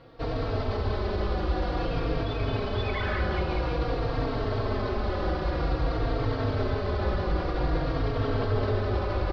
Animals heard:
American Robin, Red-bellied Woodpecker